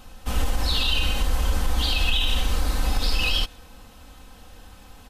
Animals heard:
Northern Parula, Red-eyed Vireo